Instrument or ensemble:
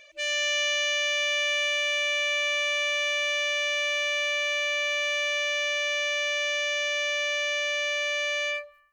alto saxophone